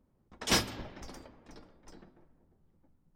Door Shut Near
A door sound effect recorded for Intermediate Sound 2017.
Recording Credit (Last Name): Winner